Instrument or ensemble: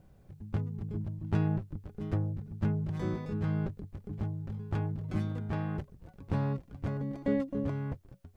acoustic guitar